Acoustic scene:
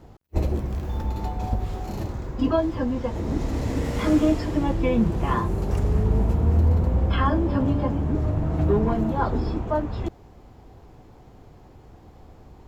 bus